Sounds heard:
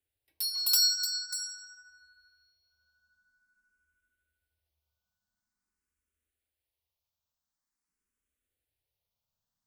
bell, doorbell, door, domestic sounds and home sounds, alarm